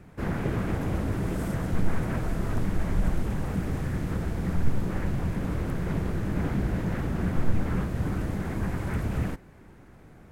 Esperance Wind Farm
Esperance was the first place to establish a wind farm in Australia. Consequently this is the sound of a first generation wind generator. This recording was done approximately 40 metres from the wind generator using my Zoom H4 with a Rycote wind sock.